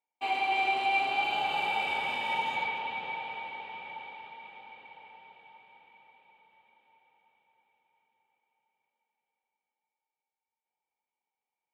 1. of 4 Monster Screams (Dry and with Reverb)
Monster Scream 1 WET
Atmosphere, Creature, Creepy, Eerie, Effect, Fantasy, Film, Game, Growl, High, Horror, Huge, Monster, Movie, Mystery, pitch, Reverb, Roar, Scary, Sci-Fi, Scream, Sound, Sounddesign, Sound-Design, Spooky, Strange, wet